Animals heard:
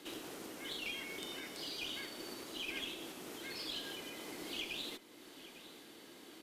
Black-throated Green Warbler, Red-eyed Vireo, White-breasted Nuthatch, Wood Thrush